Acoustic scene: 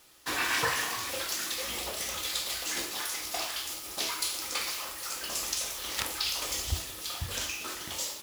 restroom